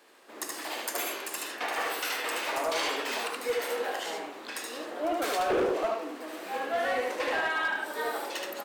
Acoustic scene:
restaurant